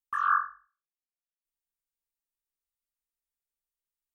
SciFi Inspect Sound, UI, or In-Game Notification 01
SciFi Inspect Sound, UI, or In-Game Notification.
If you enjoyed the sound, please STAR, COMMENT, SPREAD THE WORD!🗣 It really helps!
More content Otw!
App, beep, Bleep, blip, button, casino, click, film, game, interface, menu, movie, option, select, ui, user